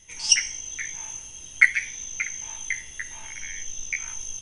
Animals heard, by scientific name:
Dendropsophus minutus, Pithecopus azureus, Scinax fuscovarius